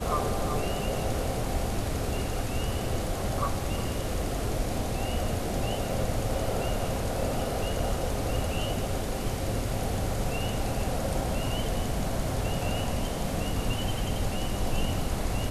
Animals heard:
Canada Goose